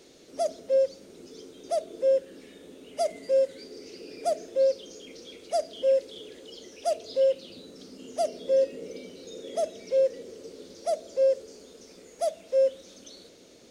cuckoo close 2007 05 23
Very close common cuckoo (bird of the Year 2008 in Germany) on a may afternoon in a natural wetland reserve north of Cologne. I attracted him by reproducing its call blowing into my hands well hidden under a dense bush. Notice that the first part of the call sounds a bit hoarse when the bird is close. Vivanco EM35, preamp into Marantz PMD671. Low frequencies filtered.
nature, bird, forest, spring, field-recording